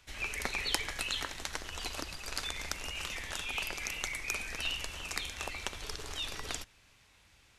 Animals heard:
Apapane, Hawaii Amakihi, Red-billed Leiothrix